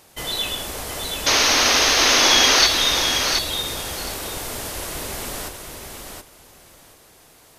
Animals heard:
Hermit Thrush